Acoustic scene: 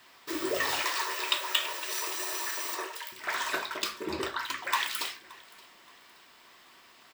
restroom